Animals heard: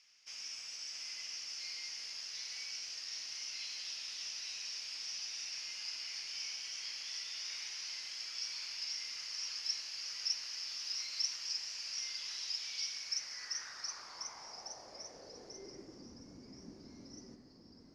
Amazonian Motmot, Black-faced Antthrush, Dusky-capped Greenlet, Dusky-throated Antshrike, Gray Antbird, Hauxwell's Thrush, Thrush-like Wren